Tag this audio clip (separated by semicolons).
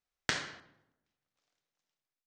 bang; crack; puff; smack; smacker; snapper